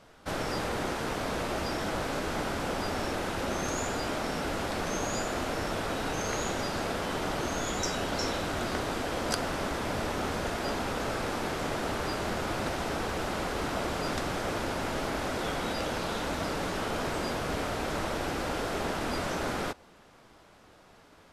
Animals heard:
Buff-throated Saltator